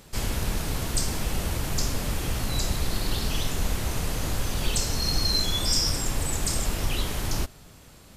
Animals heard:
Black-throated Blue Warbler, Black-throated Green Warbler, Blackburnian Warbler, Eastern Chipmunk, Red-eyed Vireo, Yellow-rumped Warbler